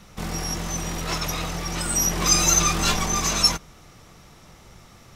BULLDOZER SMALL CU
A Small but obnoxious Caterpillar bulldozer levelling a road. Mono sennhieser 416. Used for tank passing close up or use your imagination.